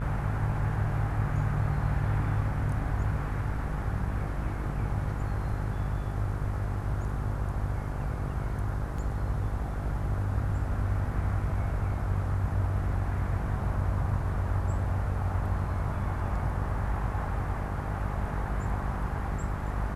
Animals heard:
Black-capped Chickadee, unidentified bird